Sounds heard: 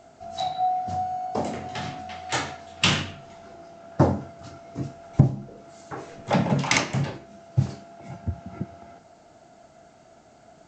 bell ringing, door open close, footsteps